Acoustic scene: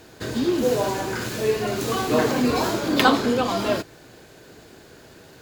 restaurant